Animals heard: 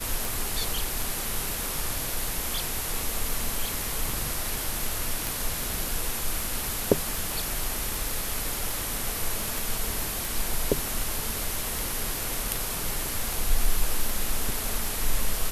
Hawaii Amakihi, House Finch